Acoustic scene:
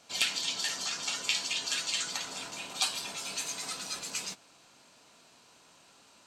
restroom